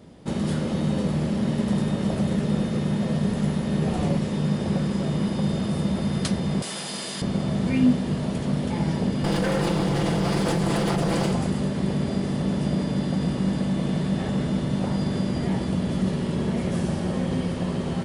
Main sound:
bus